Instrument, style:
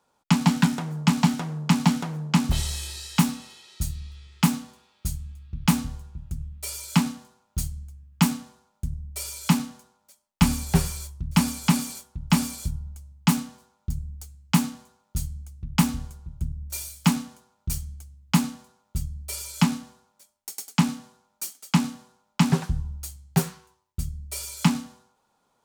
drum kit, funk